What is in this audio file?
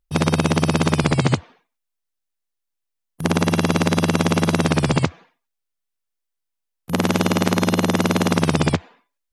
Futuristic motorcycle engine sound 2 (3 pitches)
A sound for some futuristic motorcycle/helicopter engine, for Thrive the game. Made by resynthesizing the first sound in Harmor and experimenting with the knobs. I used other plugins from Image-Line too. All in Fl Studio 10.
It has a little of reverb.
engine, futuristic, motor, vehicle